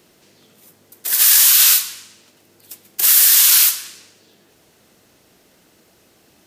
Broom sweep in a garage